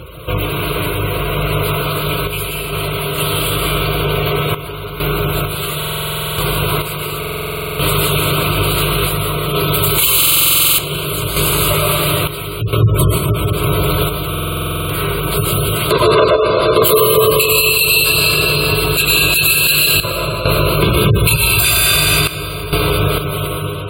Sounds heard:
cutlery dishes, microwave, running water